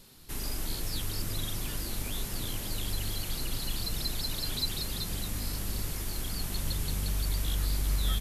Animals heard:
Eurasian Skylark, Hawaii Amakihi